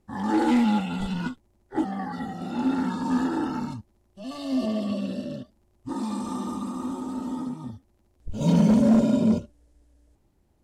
scrapped troll sounds
Old troll noises that were scrapped in later versions of Mortila (Hexen mod)
growl, troll, creature, beast, monster, roar